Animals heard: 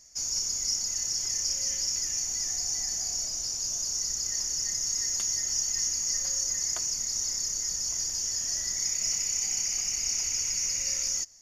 Goeldi's Antbird, Gray-fronted Dove, Plumbeous Antbird, Plumbeous Pigeon